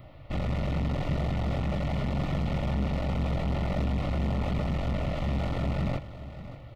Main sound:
fan